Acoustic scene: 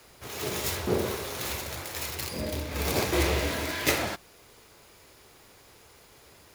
restroom